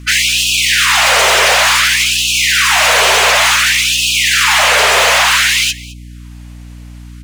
Sluice of the "Canal du Midi" ORTF
A close up, quite agressive sound of a sluice flowing at maximum. Recorded at the Canal du Midi, Moissac, France, with a Nagra LB and 2 BeyerDynamic MC930 (ORTF).
field-recording, waterfall, flow, MC930, nature, Nagra, close-up, river, stream, water, LB